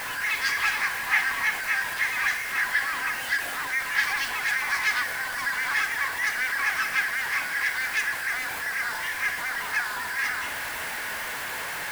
Barnacle Geese viv par
A large group of Barnacle geese flying close by, as they get close it is easy to pick out indivaiduals in the formation. One of my faves. at the moment. Olympus LS-5 mic Vivanco EM35 Parabolic
marsh, field-recording, Branta-leucopsis, goose, satl-marsh, skein, flight, birds, Barnacle